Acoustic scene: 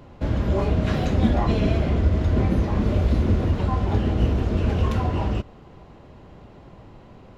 subway